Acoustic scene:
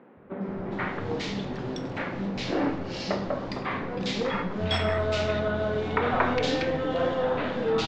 restaurant